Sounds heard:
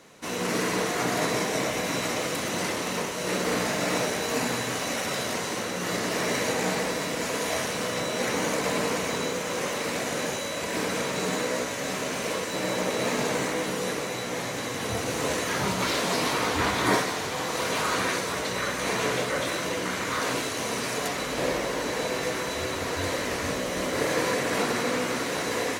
toilet flushing, vacuum cleaner